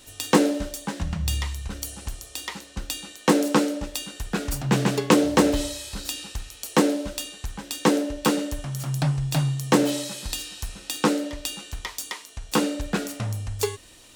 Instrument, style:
drum kit, latin